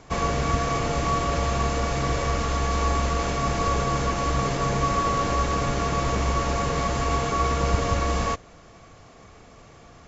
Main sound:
fan